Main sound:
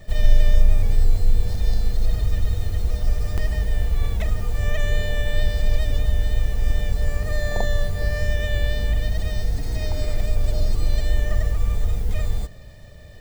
mosquito